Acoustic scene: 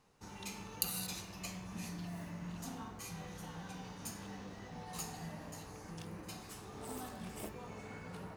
restaurant